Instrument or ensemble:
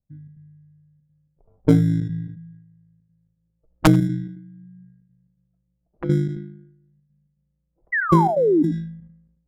electric guitar